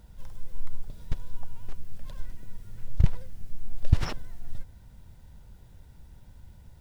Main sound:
mosquito